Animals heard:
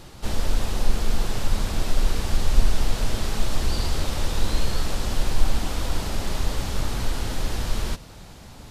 Eastern Wood pewee